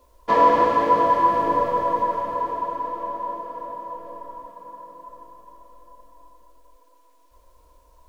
A bowed crash cymbal with some processing.